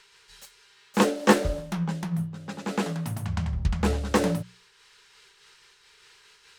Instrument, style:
drum kit, hiphop